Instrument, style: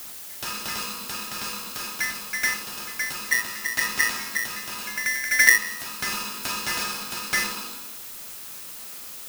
drum kit, jazz